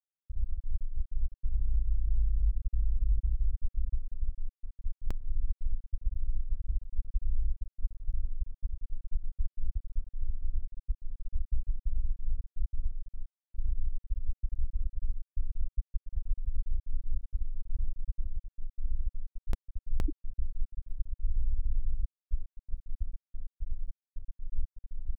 Mansion House - Guildhall Clock Museum
station, field-recording, london-underground, tube, metro, city, train